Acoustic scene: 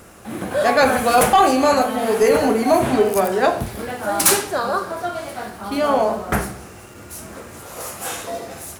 crowded indoor